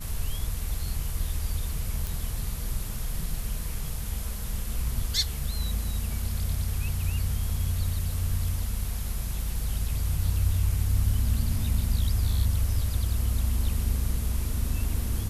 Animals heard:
Eurasian Skylark, Hawaii Amakihi